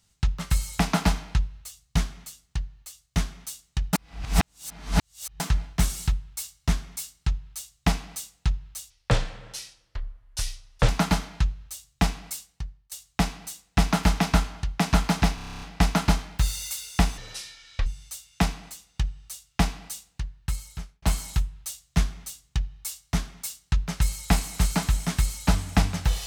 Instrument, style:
drum kit, rock